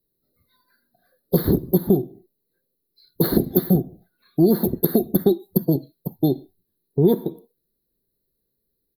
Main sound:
cough